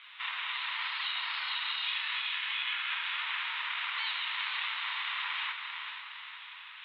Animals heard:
Red-eyed Vireo, Veery, Yellow-bellied Sapsucker